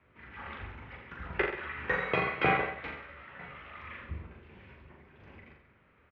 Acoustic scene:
kitchen